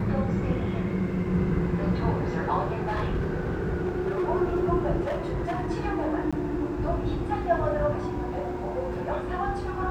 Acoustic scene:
subway